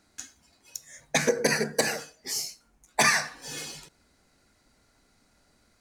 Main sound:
cough